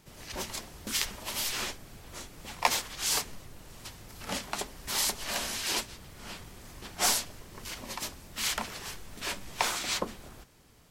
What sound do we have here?
wood 03b slippers shuffle
Shuffling on a wooden floor: slippers. Recorded with a ZOOM H2 in a basement of a house: a large wooden table placed on a carpet over concrete. Normalized with Audacity.